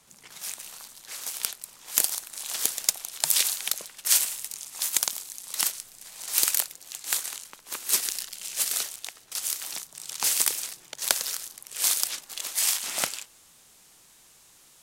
Footsteps on Dry Leaves, Grass, and Tarmac (Cornwall, UK)
This a spare recording from a short film I was making. It's a stereos track but all sounds are recorded to the left channel. This was recorded on a ZOOM H4N and a Sennheiser ME67. This sound is me walking on several surfaces near a stream in Cornwall, UK. I walk in a woodland first, then on a road, then by a stream.
footstep, footsteps, leaves, river, walking